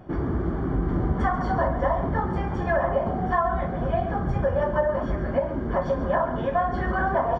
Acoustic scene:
subway